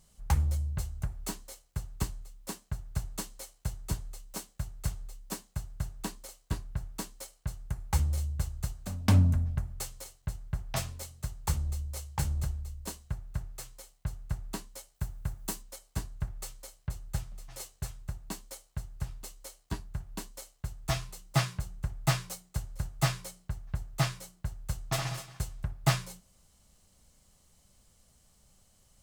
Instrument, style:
drum kit, latin